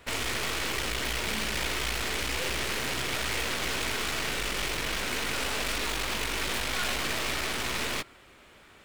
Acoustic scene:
park